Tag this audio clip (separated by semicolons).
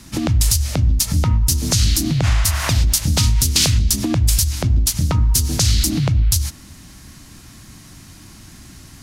124bpm; loop; techno; tech-house